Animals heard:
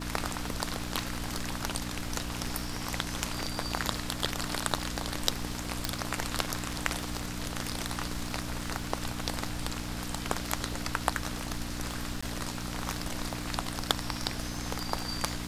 Black-throated Green Warbler